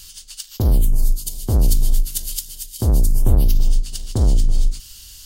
produced in reason as a loop for getting my timing on a certain track in pro tools.........
very dark when played by itself, tekstep, darkstep
bass, hard, tekstep, loops, drum, dark, jungle, loop